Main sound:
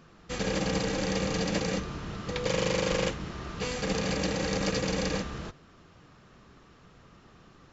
slide rail